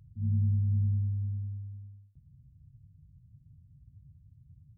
remi fillot01
/////description////////
Risset Drum created with Audacity, edited with amplification, echo, opening fade and closing fade
//////////Typologie (P. Schaeffer)///
V : Continu varié
////////Morphologie////////////
- Masse:
son cannelés
- Timre harmonique:
lourd et vibrant
- Grain:
son avec un peu de grain
- Allure:
léger vibrato
- dynamique:
Attaque graduelle mais rapide
- Profil mélodique:
variation serpentine
drum, echo, risset